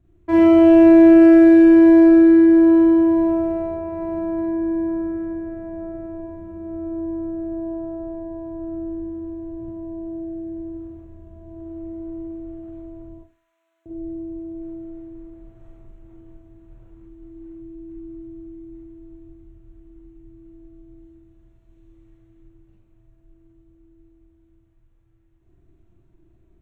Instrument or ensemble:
grand piano